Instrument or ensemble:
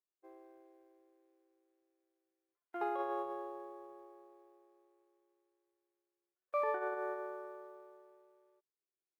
electric guitar